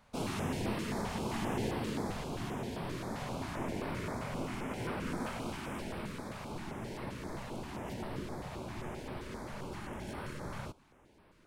Ocean waves recorded from between two rocks. There's some slight wind noise that can be filtered from 150Hz downward. This is part of a series of recordings for an ambient music project I'm working on.
ambient, ocean-waves, phase-shifted, water, white-noise